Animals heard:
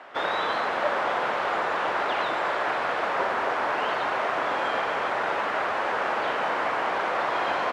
Blue Jay, Blue-headed Vireo, Eastern Wood pewee